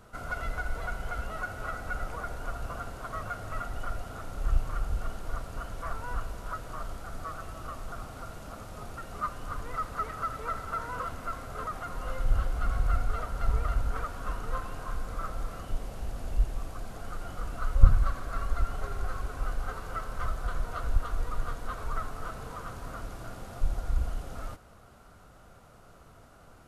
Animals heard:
Canada Goose